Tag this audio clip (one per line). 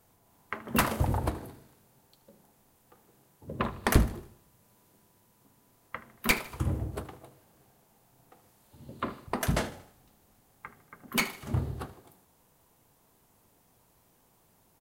close
door
fridge
open